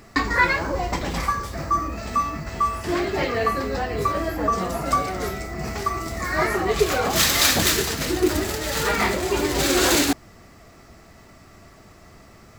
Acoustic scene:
crowded indoor